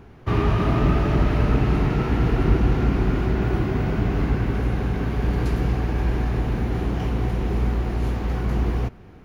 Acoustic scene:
subway station